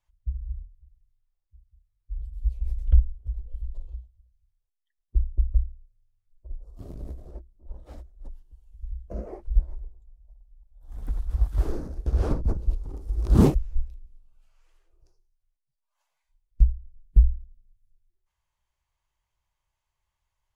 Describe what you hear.
Microphone foley - bumps, thumbs, touching cables, unplugging XLR, windscreen
Foley sounds. Neumann TLM 103 microphone being adjusted, its cables bumped, tapping on the windscreen, removing the windscreen, tapping on the microphone, tapping on the pop filter, putting windscreen on, turning microphone, the XLR cable being unplugged and then plugged back in.
Good sounds for stand up comedy, concert scenes, karaoke, general microphone maintenance.